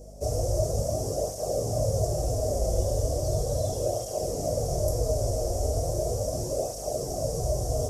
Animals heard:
Veery